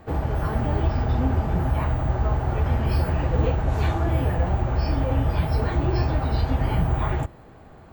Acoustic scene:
bus